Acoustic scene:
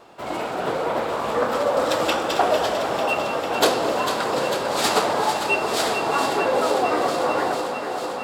crowded indoor